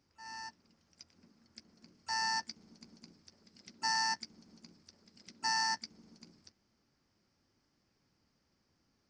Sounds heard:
alarm